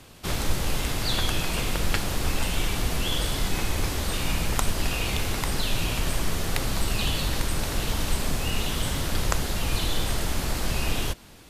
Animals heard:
Blue-headed Vireo